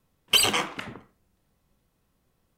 Wood Creak Single V10
A single creaking wooden floor step. This is one of multiple similar sounds and one longer recording with 4 creaks in the same sound pack.
bending, creak, walk, squeakey, squeaking, board, wood, creaking, floors